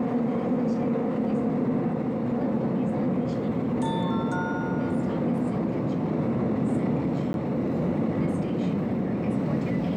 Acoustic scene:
subway